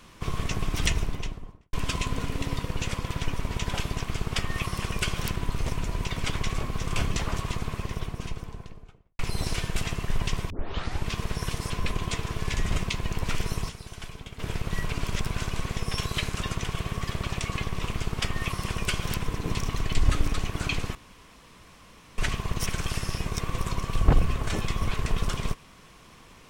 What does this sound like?
Yachts in the wind I - Marina Kornati Biograd na Moru
ambience, ambient, breeze, field-recording, voices, wind, yacht